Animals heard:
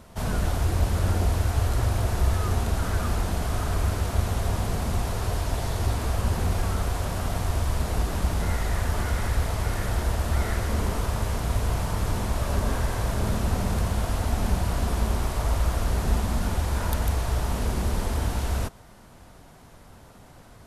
American Crow